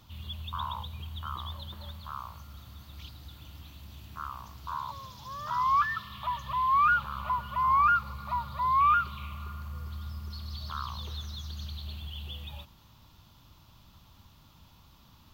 Kuikka / Black-Throated Loon / Arctic Diver
Kuikan huutoja kaukana, korahduksia. Taustalla pikkulintuja, hakkaamista ja kaukaista kuminaa.
Paikka / Place: Suomi / Finland / Puruvesi
Aika / Date: 05.06.1993